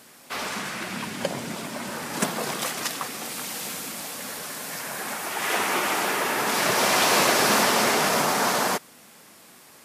Waves on Beach
Close recording of waves washing up on the beach. This sound was recorded beside a groyne, which some of the waves were hitting instead of reaching the shore. The sand in the area was wet from the tide washing up on it for a prolonged period. There was a few pebbles there too- though not as many as in my previous recording- they're also less audible here.
Weather got the better of me- as you might be able to hear, there's a lot of wind in the background, but it doesn't ruin it as such: I use my iPod's fabric case to protect the mic from the wind noise- it actually works! At least it wasn't as windy as at the clifftop- 28th May was VERY windy- there was high winds on the Humber Bridge too (which I crossed THREE times after taking a wrong turn) - though I made it across unharmed, with some spectacular scenery. All in all I'm rather pleased with this recording- it's a favourite of mine.
tide, field-recording, ocean, sand, nature, waves, stones, coastal, splash, water, surf, rocks, pebbles, ambiance, ambience, wave, stone, seaside, sea, seashore, beach, coast, lapping, crashing, shore, relaxing